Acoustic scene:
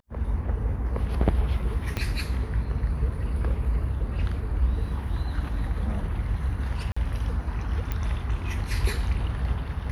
park